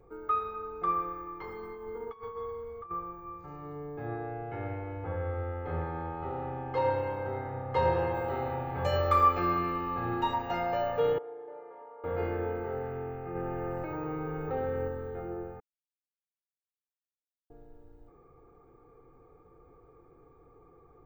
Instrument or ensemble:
solo piano